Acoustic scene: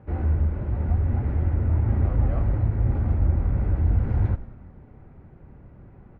subway